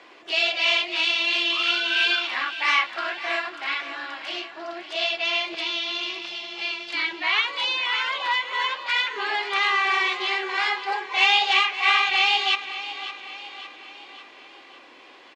Nira's Song number 6 from the "Kayapo Chants". Group of female Kayapó native brazilian indians finishing the ritual of the warrior, in "Las Casas" tribe, in the Brazilian Amazon. Recorded with Sound Devices 788, two Sennheiser MKH60 in "XY".
chant, indian, rainforest, female-voices, native-indian, brasil, ritual, tribe, kayapo, amazon, voice, music, caiapo, tribo, tribal, field-recording, indio, brazil